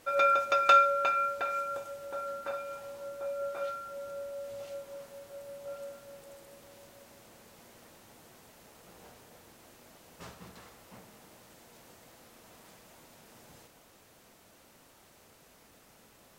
a percussed ceramic bowl